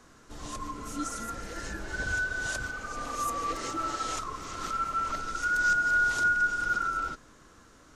GILLES ELEONORE 2016 2017 WeirdReverse
I took voices that we had on a recording, i added a reverse effect with Audacity and then I took a whistling, i added the same reverse effect and I slowed down the tempo to make the atmosphere even more creepy and weird than it was before.
Description selon Schaeffer
Typologie: V’’
Masse: Groupe Nodal
Timbre harmonique: acéré
Grain: rugueux
Allure: non
Dynamique: abrupte et graduelle
Profil mélodique: glissante
creepy, haunted, horror, scary, sinister, spooky, strange, weird